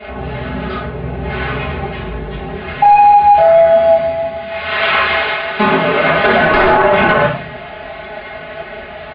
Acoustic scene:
elevator